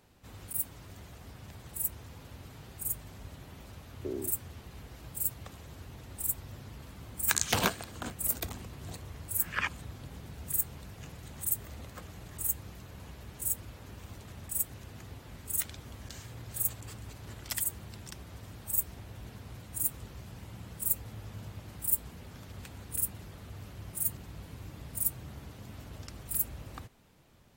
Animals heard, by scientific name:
Pholidoptera griseoaptera